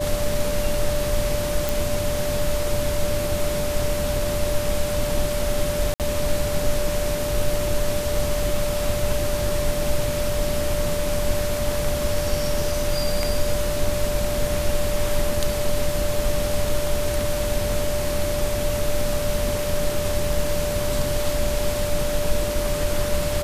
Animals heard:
Black-throated Green Warbler